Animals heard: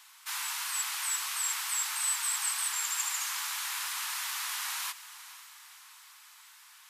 Golden-crowned Kinglet